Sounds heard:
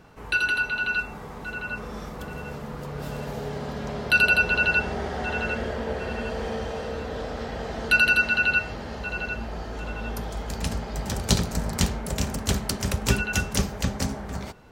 keyboard typing, phone ringing